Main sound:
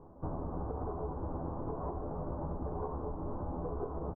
slide rail